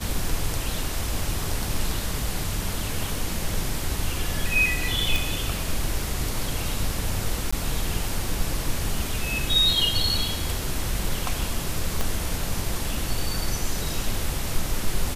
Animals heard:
Hermit Thrush